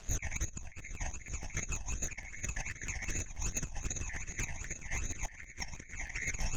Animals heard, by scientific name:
Pithecopus azureus